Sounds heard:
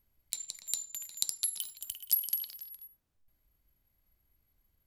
chink and clink, glass